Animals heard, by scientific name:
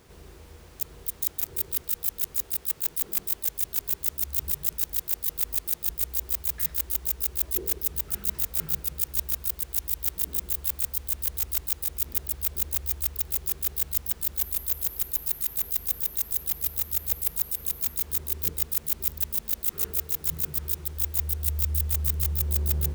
Rhacocleis baccettii